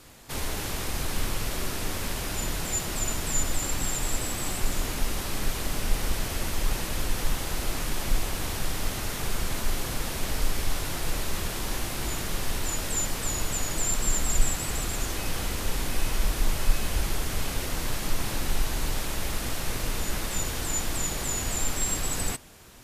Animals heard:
Golden-crowned Kinglet, Red-breasted Nuthatch